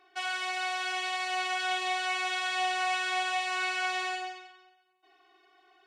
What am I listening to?
Spook Orchestra [Instrument]